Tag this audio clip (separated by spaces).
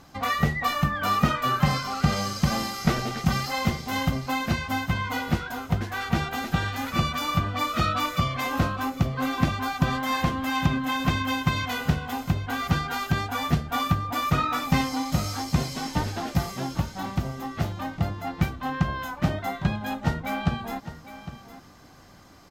Astana brass Kazakhstan musicians people Russian street street-music street-musician